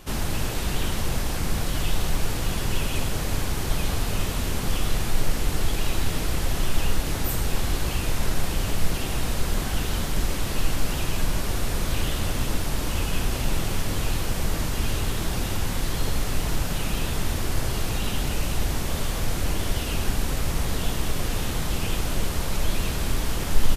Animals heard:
Red-eyed Vireo